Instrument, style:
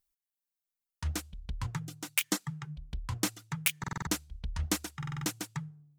drum kit, pop